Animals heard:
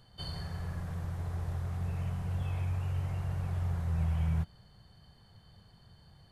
American Robin, Wood Thrush